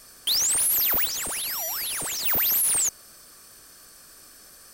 generic sound of a radio tuning
effect, radio, tuning